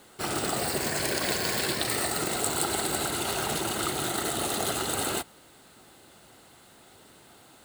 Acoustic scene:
park